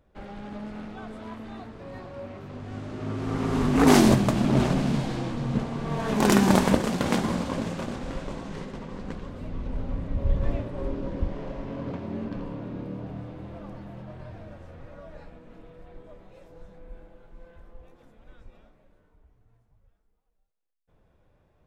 FiaGT.08.PotreroFunes.RedHotBrakes.65
A sudden approach of a high speed car braking hard at a chicane
accelerating, ambience, car, engine, field-recording, helicopter, noise, race, racing, revving, zoomh4